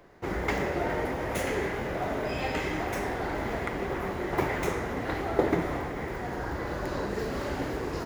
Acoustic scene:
subway station